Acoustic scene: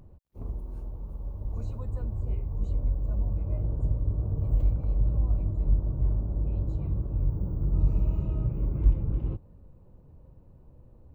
car